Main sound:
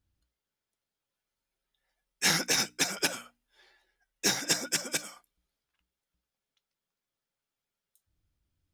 cough